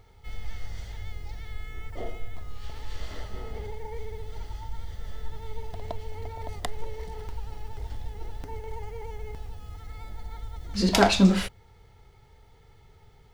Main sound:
mosquito